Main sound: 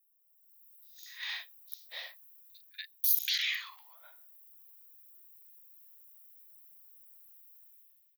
sneeze